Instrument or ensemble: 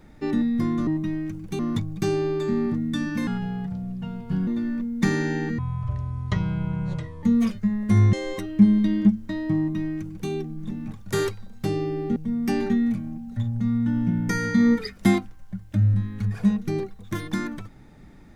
acoustic guitar